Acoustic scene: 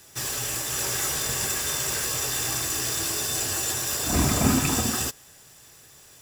kitchen